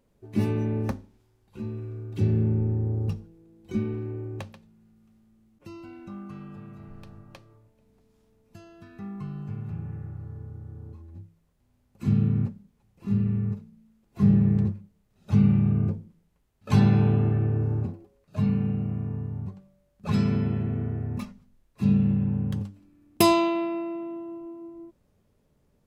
Acoustic guitar thrum
Making noises on the guitar.
jingle, thrum